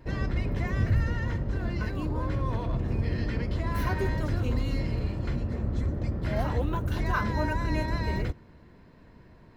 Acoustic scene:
car